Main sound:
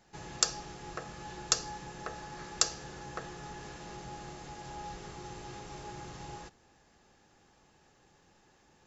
valve